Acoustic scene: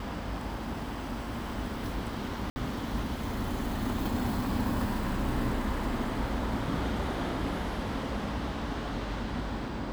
residential area